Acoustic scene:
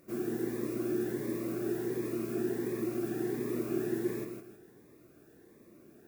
subway